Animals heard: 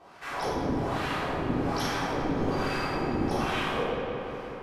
Black-throated Green Warbler, Red-eyed Vireo, Unknown Mammal